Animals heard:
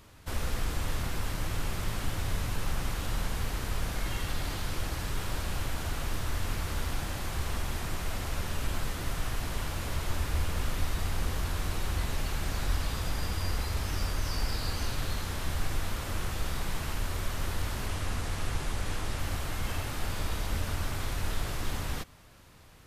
Black-throated Green Warbler, Louisiana Waterthrush, Wood Thrush